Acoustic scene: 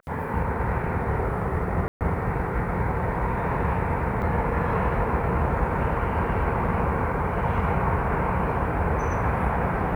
street